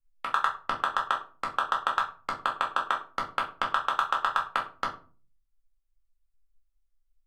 My homemade version of the iPhone texting sound. I couldn't find a clean one so I just made one! Plus, it's technically clear from Apple this way ;)
I used Reason's NNXT sampler and plugged in a soft snare sidestick sample, tweaked the resonant bandpass frequency to give it that clacky tone, added a transient shaper to tame the click and bring out the body a bit, then slapped on a limiter.